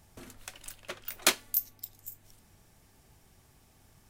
cashmachine 02 small market
Atmo in small market
Recorded on ZOOM H4N